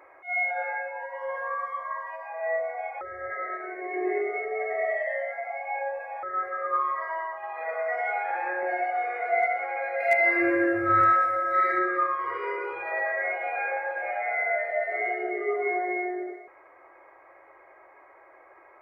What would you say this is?
20795 djgriffin ice cream van 06-loopable
A Field Recording of an ice cream truck passing by two buildings playing the song What Child is This. The sound was originally made by djgriffin, redone once by zerolagtime, and then redone a second time by me. Added Additions: Put through low pass and high pass filters. Added reverb. And normalized a bit. Also made fully loopable. Enjoy. Comment if you want. Thanks. Made with Audacity.